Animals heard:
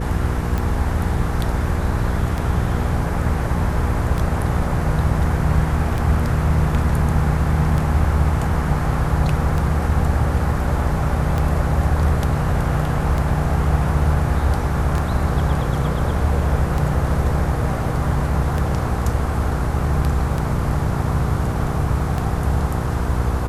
Song Sparrow